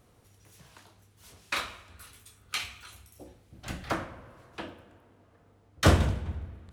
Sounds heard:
door open close, footsteps, keychain